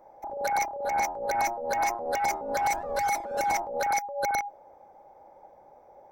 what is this
Messing around with a simulation of a modular synth making weird electronic noises for a few minutes. Great for chopping up into ~250ms segments to use as sci-fi UI noises.